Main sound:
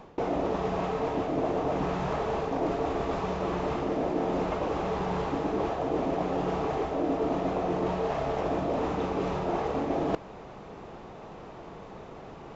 pump